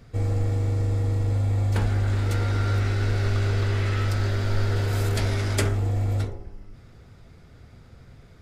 Coffee Vending Machine
bar, cafe, coffee-machine, espresso, machine